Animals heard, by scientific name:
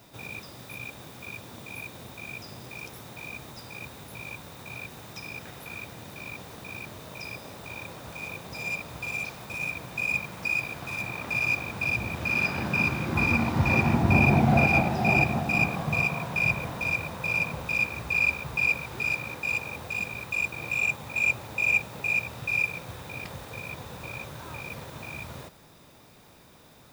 Oecanthus rileyi